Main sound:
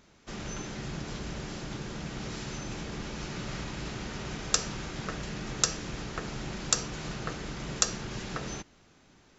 valve